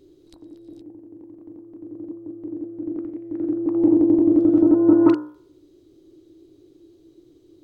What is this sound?
pin glitch2
abstract, glitch, musiqueconcrete, noise, processed